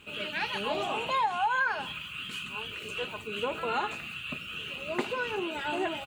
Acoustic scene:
park